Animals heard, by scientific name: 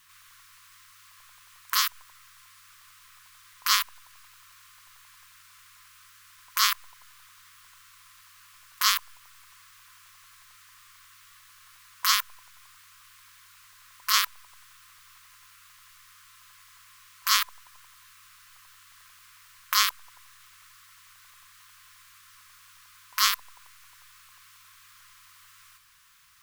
Poecilimon thessalicus